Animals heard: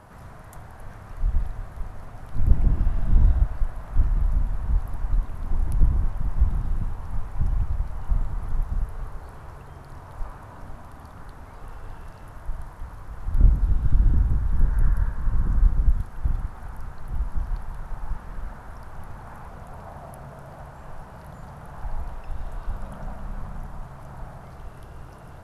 Red-winged Blackbird